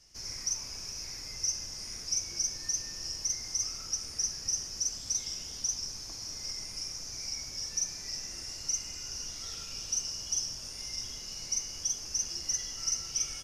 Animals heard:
Dusky-capped Greenlet, Gray Antbird, Hauxwell's Thrush, Purple-throated Fruitcrow, Thrush-like Wren, White-throated Toucan